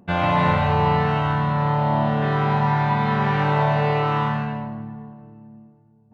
FORF Main Theme Strings 01
trailer, movie, epic, orchestral, strings, cinematic, soundtrack